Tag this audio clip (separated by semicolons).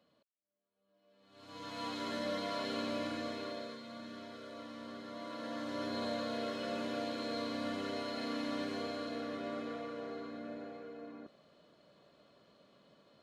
ambience; morphing; 130; atmosphere; long; liquid; melodic; pad; effects; wide; expansive; house; reverb; dreamy; 130-bpm; luscious; soundscape; evolving; progressive